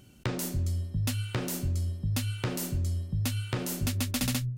Rock Hard
A Rock Loop Recorded at 220Bpm.
drum, rock, bass